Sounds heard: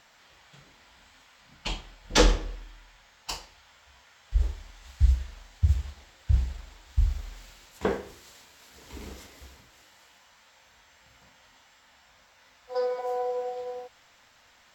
door open close, footsteps, light switch, phone ringing